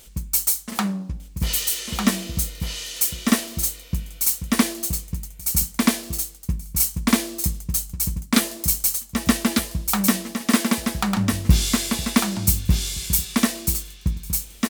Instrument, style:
drum kit, rock